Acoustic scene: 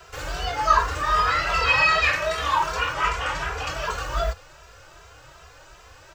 residential area